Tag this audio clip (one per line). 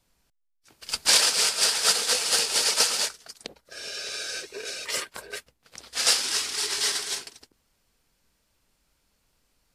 eat
shake